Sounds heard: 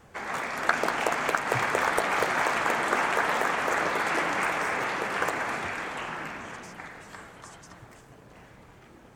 applause, human group actions